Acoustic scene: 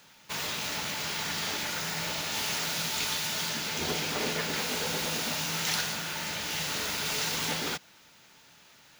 restroom